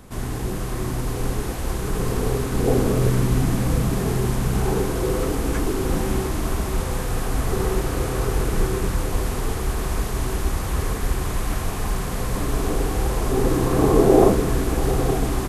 A single prop passenger plane takes off from the private jet center attached to an international airport.
aircraft, airplane, passenger-plane, plane, propeller, single-prop, take-off